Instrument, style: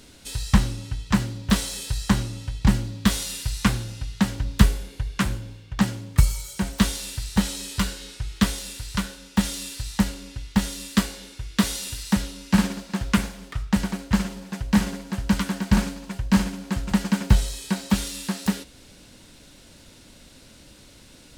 drum kit, jazz